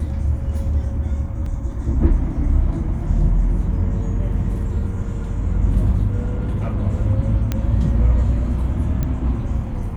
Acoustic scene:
bus